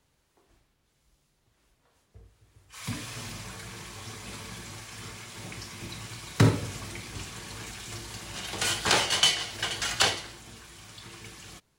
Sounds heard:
cutlery dishes, running water, wardrobe drawer open close